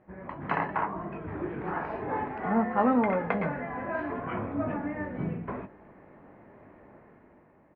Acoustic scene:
crowded indoor